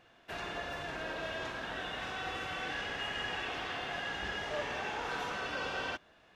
Call to Prayer at Marina Mall
Call to prayer recorded inside Dubai Marina Mall, as shoppers continue about their business.
azan, mall, shopping, adhn, Call-to-prayer